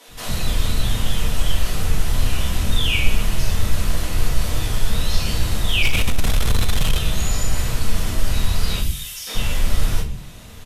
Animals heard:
Black-capped Chickadee, Eastern Wood pewee, Red-eyed Vireo, Veery